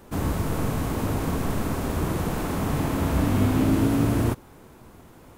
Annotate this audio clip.
Traffic noise outside shopping centre
Traffic noise of vehicles driving by outside shopping centre. Dalton Road, Epping VIC 3076. Australia. Recorded with Zoom H4n Pro. Enjoy.
Melbourne, Australia.
street, traffic, noise, driving, cars, field-recording, road, town, city